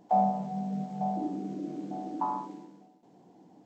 electronic bell sequence remix